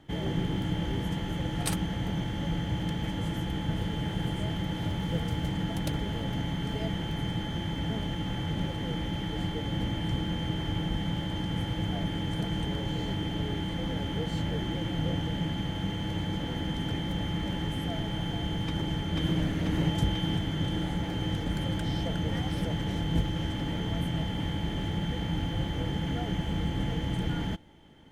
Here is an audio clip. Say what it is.
-09 SE 4ch ATMO flight dbx-del before start with close sounds, plane
Recording inside of (probably) Airbus 380 during beginning of a flight from Warsaw to Dubai, 30.12.2016. Constant drone, noise and beeping sound. Towards the end we hear people moving around, opening lockers etc.
4 channel recording made with Zoom H2n